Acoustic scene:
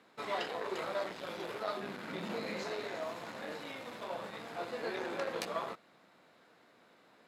restaurant